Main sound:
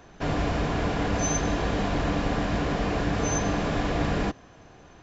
fan